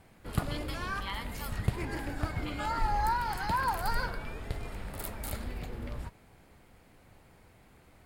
Playground with childrens
Playground with games for children. There appear children who play, run and scream while the mothers speak sittings. Understandable dialog in some occasions in Castilian.
Recorded with headword binaural microphones Soundman OKM
spanish, ambience, playground, children, people, atmosphere, mothers, play, binaural, park, kids, woman, field-recording, city